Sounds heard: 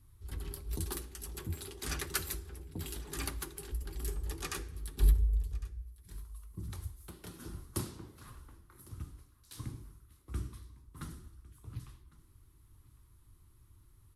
door open close, footsteps, keychain